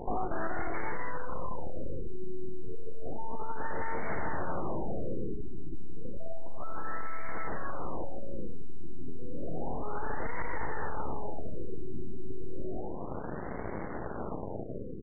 Instrumental composition - piano, bass, solo guitar, drums.
acoustic, atmospheric, guitar, instrumental, melodic, synthesizer